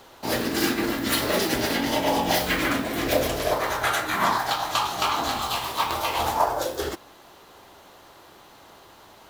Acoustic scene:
restroom